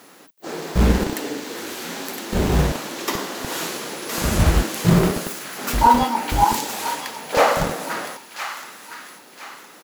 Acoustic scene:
elevator